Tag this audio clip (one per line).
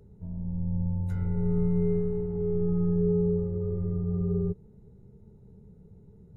abstract
dreamy
metallic
resonant
soundscape